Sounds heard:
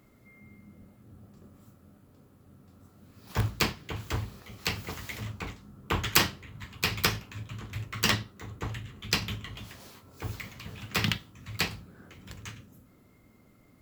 keyboard typing